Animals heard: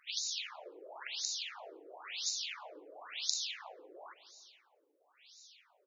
Winter Wren